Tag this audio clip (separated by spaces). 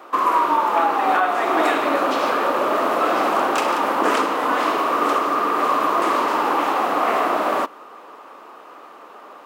siren silence city night field-recording